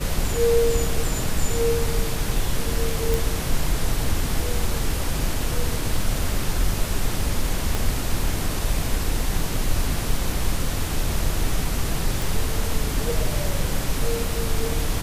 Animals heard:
Golden-crowned Kinglet, Mourning Dove